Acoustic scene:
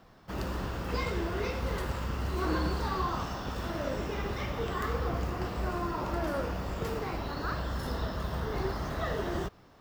residential area